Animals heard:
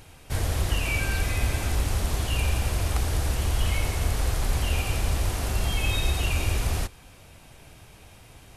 Baltimore Oriole, Wood Thrush